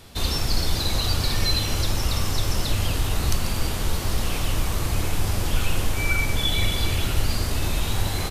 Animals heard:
Eastern Wood pewee, Hermit Thrush, Ovenbird, Red-eyed Vireo, Winter Wren